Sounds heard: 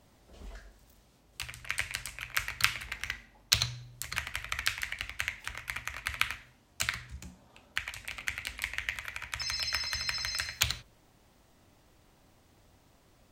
keyboard typing, phone ringing